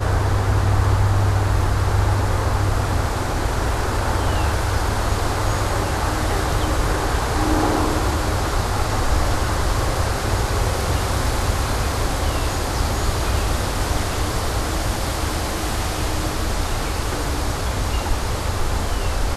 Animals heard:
Song Sparrow, unidentified bird